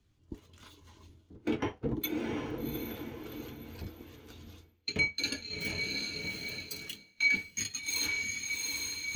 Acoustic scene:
kitchen